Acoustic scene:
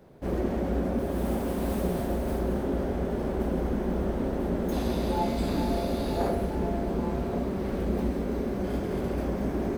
subway